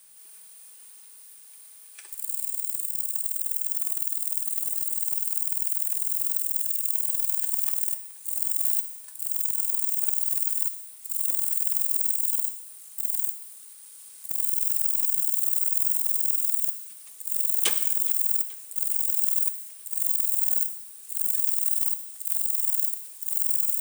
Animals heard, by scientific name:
Broughtonia domogledi